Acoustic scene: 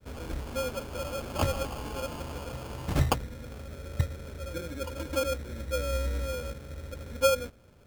car